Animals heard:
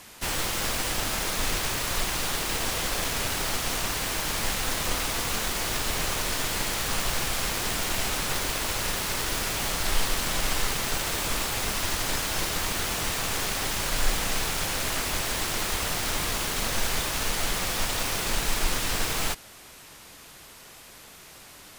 Golden-crowned Kinglet